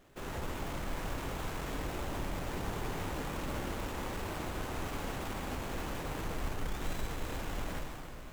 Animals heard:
Hawaii Amakihi